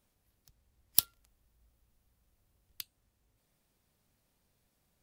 This is a sound of lighter spark. Multiple takes.